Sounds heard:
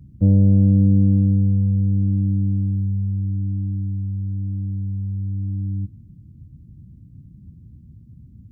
bass guitar, guitar, plucked string instrument, musical instrument, music